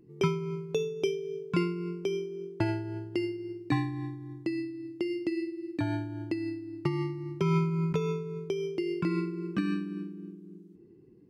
Yamaha PSS-370 - Sounds Row 4 - 16
Recordings of a Yamaha PSS-370 keyboard with built-in FM-synthesizer
Yamaha, FM-synthesizer, Keyboard